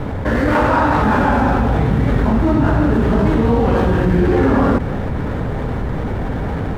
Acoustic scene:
cafe